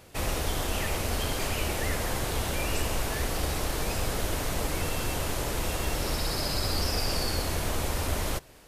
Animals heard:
Black-headed Grosbeak, Orange-crowned Warbler, Red-breasted Nuthatch